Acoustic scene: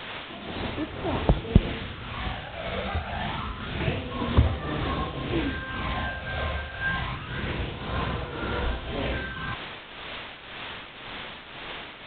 cafe